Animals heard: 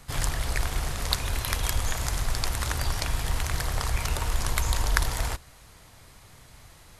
Gray Catbird, Wood Thrush